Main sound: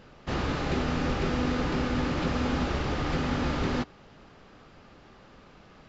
slide rail